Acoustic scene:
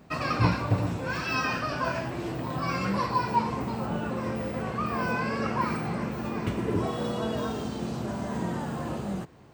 cafe